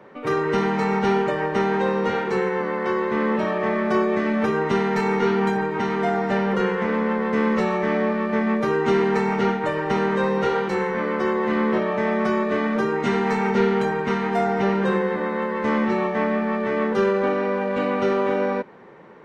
New theme 6
A sound à là Final Fantasy or Legend of Mana...
fantasy, mellotron, soundtrack, piano